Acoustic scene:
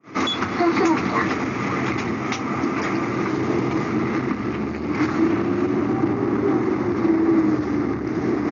bus